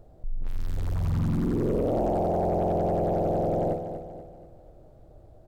FM Ambient Noise
Ambient sound made with Korg Volca FM